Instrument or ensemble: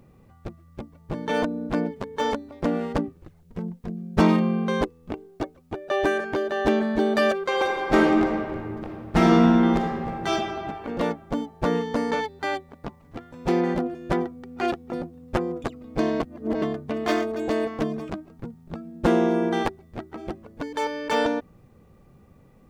acoustic guitar